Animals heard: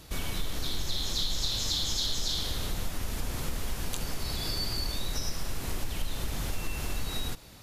Black-throated Green Warbler, Blue-headed Vireo, Hermit Thrush, Ovenbird